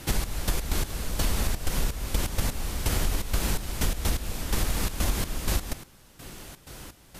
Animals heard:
Winter Wren